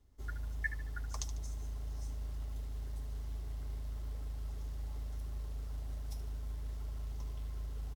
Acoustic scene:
car